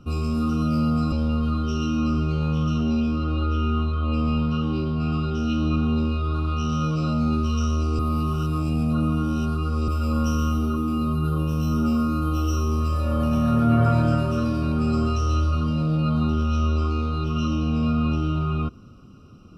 Dark Drone 4
A spooky synth drone for ambience. Long enough to be cut down to a desired length, but simple enough that you could probably find a good looping point if you need it longer.
Ambience, atmosphere, background, bass, cinematic, creepy, dark, deep, digital, dramatic, drone, electronic, horror, melodic, music, musical, sci-fi, sinister, sound, soundtrack, spooky, stab, sting, suspense, synth, synthesized, synthesizer, weird